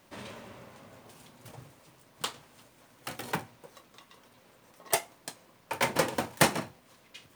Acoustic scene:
kitchen